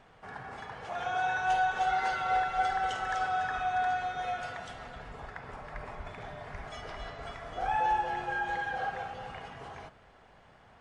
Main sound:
shout